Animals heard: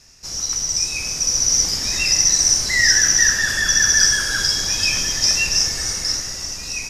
Amazonian Barred-Woodcreeper, Amazonian Grosbeak, Buff-throated Woodcreeper, Grayish Mourner, Hauxwell's Thrush, Solitary Black Cacique